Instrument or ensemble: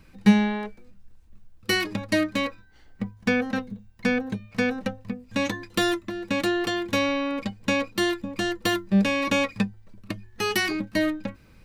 acoustic guitar